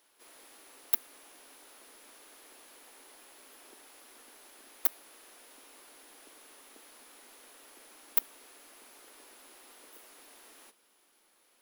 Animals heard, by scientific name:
Poecilimon ornatus